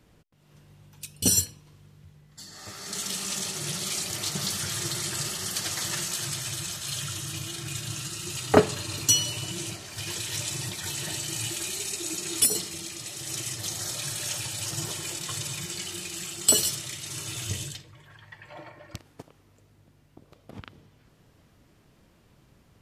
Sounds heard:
cutlery dishes, running water